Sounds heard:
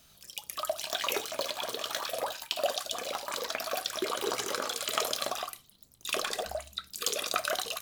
drip, trickle and dribble, bathtub (filling or washing), liquid, pour, domestic sounds and home sounds